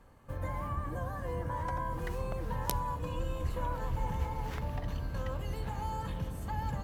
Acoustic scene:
car